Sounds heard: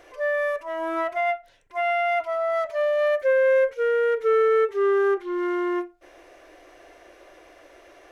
wind instrument and woodwind instrument, musical instrument, music